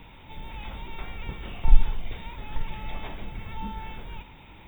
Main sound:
mosquito